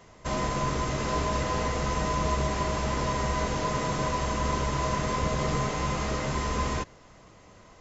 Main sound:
fan